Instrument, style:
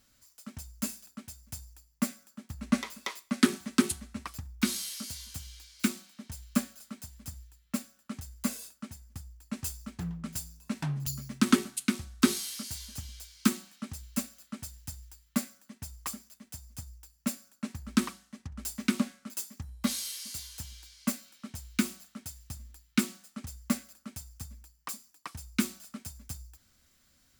drum kit, middleeastern